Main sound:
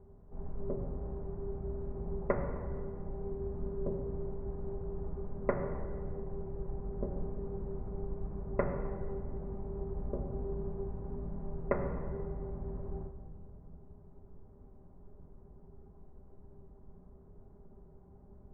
valve